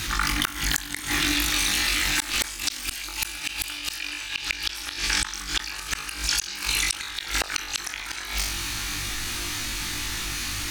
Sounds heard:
water